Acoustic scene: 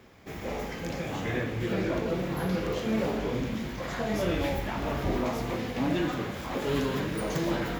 elevator